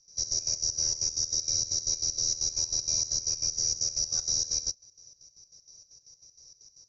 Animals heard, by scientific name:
Physalaemus cuvieri